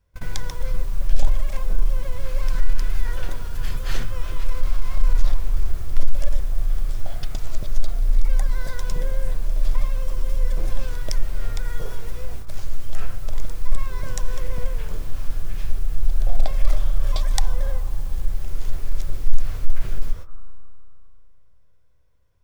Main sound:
mosquito